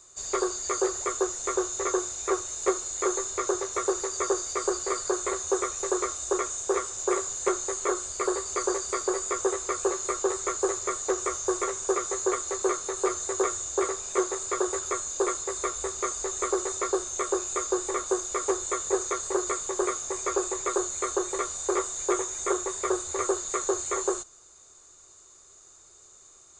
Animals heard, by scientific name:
Boana faber